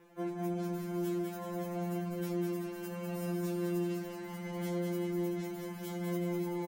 enigmatic adventure
An easy listening background soundtrack with strings and simple electronic motives. A new case is to be solved by the great Detective, whose name is being kept in secret...